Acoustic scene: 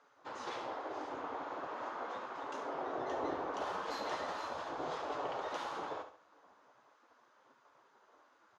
bus